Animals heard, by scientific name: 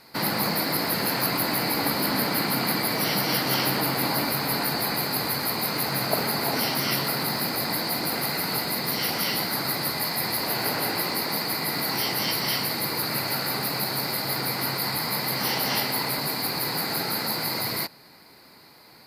Pterophylla camellifolia